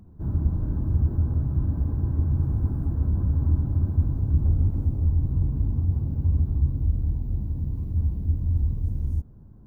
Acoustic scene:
car